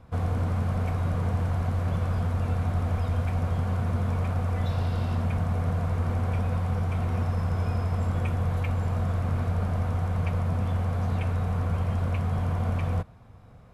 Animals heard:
Red-winged Blackbird